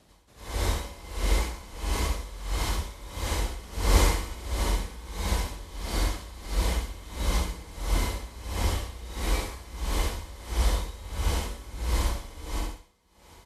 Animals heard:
Eastern Wood-Pewee, Wood Thrush